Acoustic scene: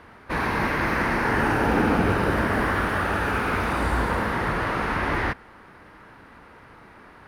street